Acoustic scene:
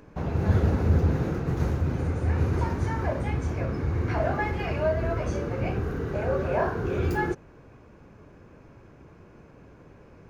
subway